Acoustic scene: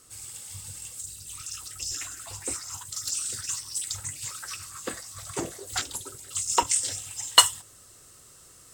kitchen